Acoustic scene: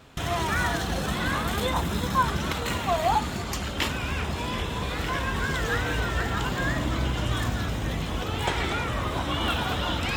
park